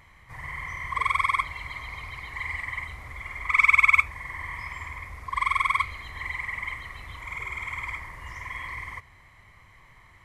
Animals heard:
American Robin